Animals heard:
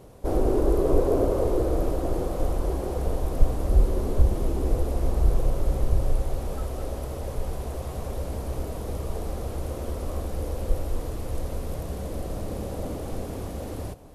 Canada Goose